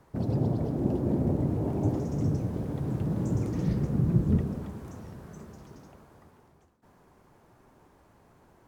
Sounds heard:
thunder, thunderstorm